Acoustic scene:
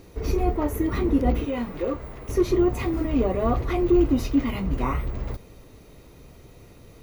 bus